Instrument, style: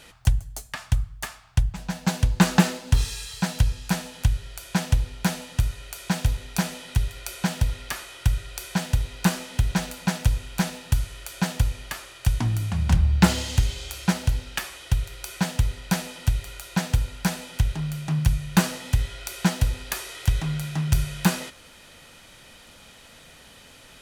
drum kit, latin